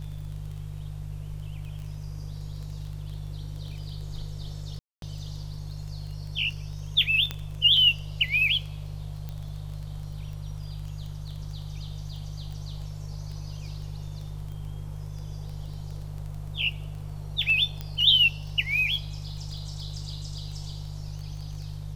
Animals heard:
Black-capped Chickadee, Black-throated Blue Warbler, Black-throated Green Warbler, Chestnut-sided Warbler, Ovenbird, Red-eyed Vireo, Scarlet Tanager